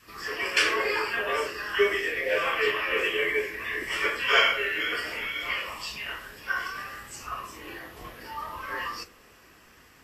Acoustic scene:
crowded indoor